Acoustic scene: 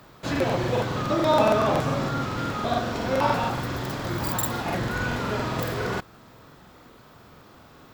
street